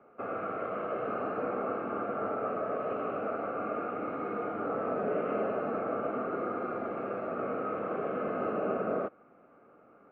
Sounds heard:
hiss